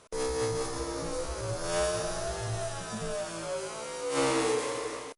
sound-design created from heavily processing a field-recording of water
recorded here in Halifax; rises and then falls in pitch; processed with
Adobe Audition
1-bar, ambient, electronic, field-recording, industrial, loop, pitched, processed, sound-design, stab, sustained, water